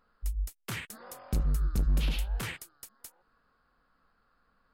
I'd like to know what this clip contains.
hard kick tight ass hat and punch loop
Don't forget to check full version!